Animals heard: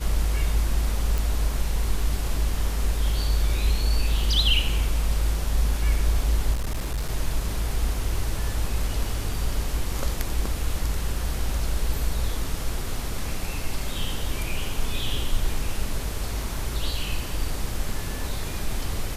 Eastern Wood pewee, Hermit Thrush, Red-eyed Vireo, Scarlet Tanager, White-breasted Nuthatch